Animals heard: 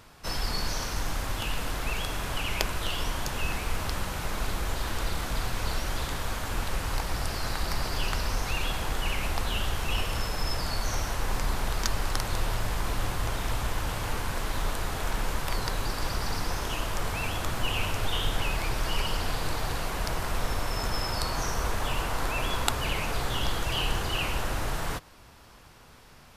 Black-throated Blue Warbler, Black-throated Green Warbler, Ovenbird, Pine Warbler, Scarlet Tanager